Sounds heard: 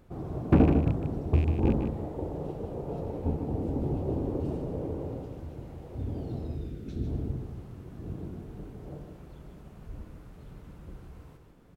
thunder, rain, water, thunderstorm